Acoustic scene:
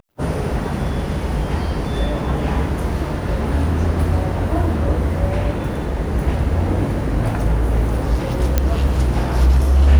subway station